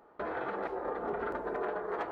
foosball loop sound effect
the ball of the foosball, it loops fine